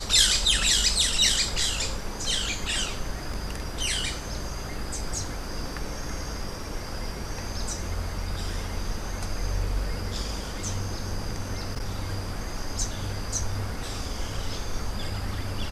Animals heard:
Boat-billed Flycatcher, Rufous-capped Warbler